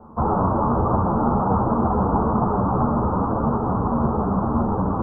Baltimore City Ambience at Dusk, ideal for a small city recording where it's urban and noisy but still needs some natural elements, like birds.